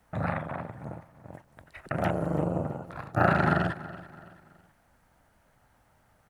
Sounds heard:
growling, dog, domestic animals and pets, animal